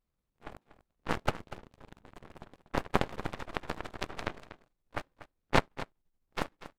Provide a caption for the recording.
Indiana Jones Fire stick shake 2